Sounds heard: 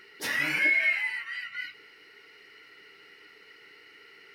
laughter, human voice